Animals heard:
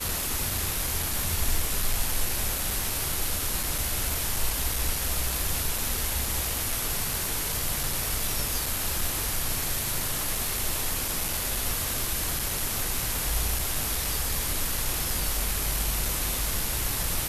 Hawaii Amakihi